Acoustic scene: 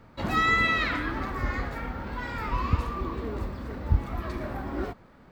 park